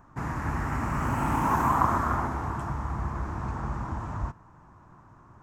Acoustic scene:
street